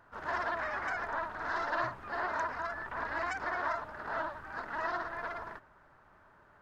brent goose in Arcachon, France. large group of birds sit on water . gentle sound of water associate
record with couple of oktava mk-012 mic and fostex fr2